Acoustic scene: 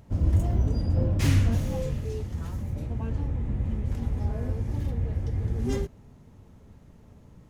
bus